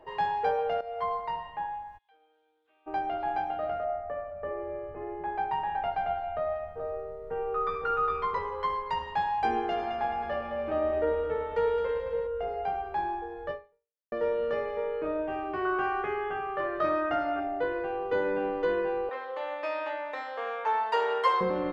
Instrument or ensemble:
solo piano